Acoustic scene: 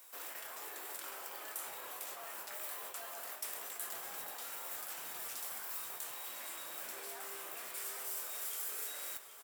subway station